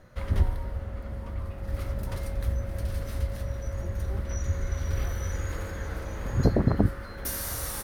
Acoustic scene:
bus